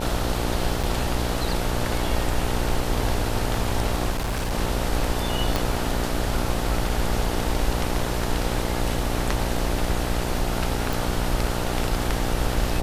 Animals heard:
Wood Thrush